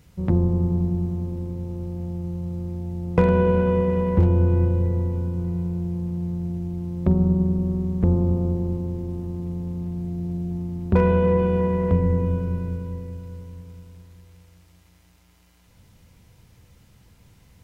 Circuit 7 - Keys 1
Synth Keys Loop
124 BPM
Key of F Minor
dance, portland, sample, evolving, oregon, downtempo, electronica, lofi, hardware, beat, synthesizer, noise, electronic, bass, industrial, digital, synth, ambient, analog, psychedelic, loop, music, percussion